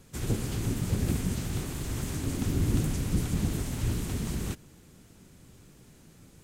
Heavy thunderstorm recorded on my front porch using YETI usb microphone, Windows 8.1 and Adobe Audition,16 bit, 44,000kz